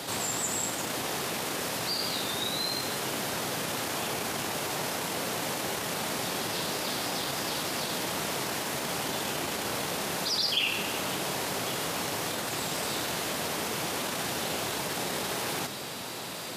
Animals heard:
Bay-breasted Warbler, Blue-headed Vireo, Eastern Wood pewee, Ovenbird